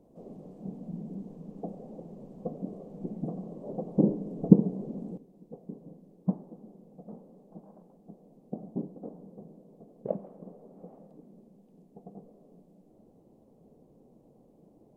Some fireworks going on medium-often in the distance, recorded in stereo. I'm not sure if the quality is great, I mastered this recording and removed wind with poor headphones.